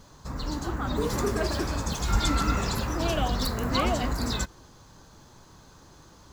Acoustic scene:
park